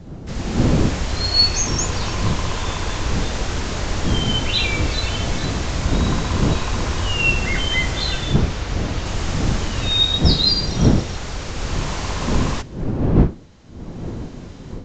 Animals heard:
Hermit Thrush, Orange-crowned Warbler